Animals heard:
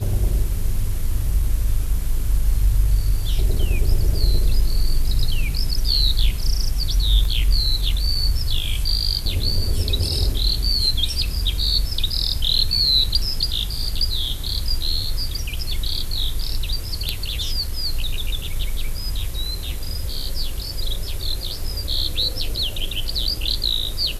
Eurasian Skylark